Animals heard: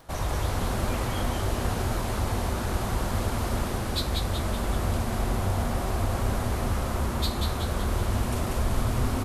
Red-winged Blackbird